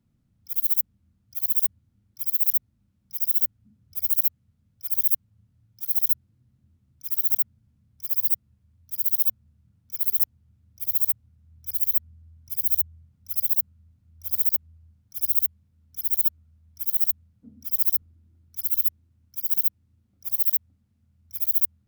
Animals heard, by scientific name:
Platycleis grisea